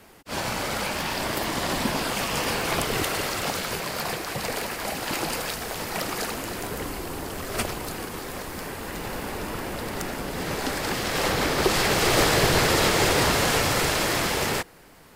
Relaxing Beach Waves
Recording of soft waves lapping on beach shore